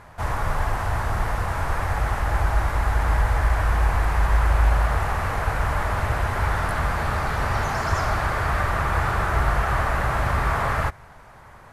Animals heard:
Chestnut-sided Warbler